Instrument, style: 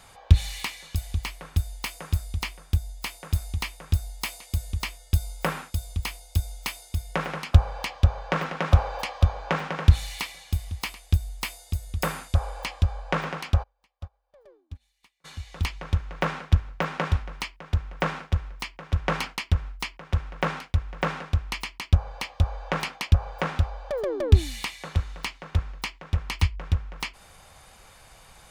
drum kit, rock